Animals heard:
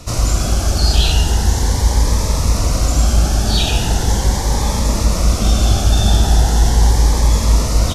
Blue Jay, Red-eyed Vireo